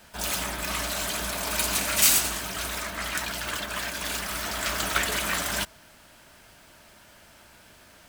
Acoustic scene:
kitchen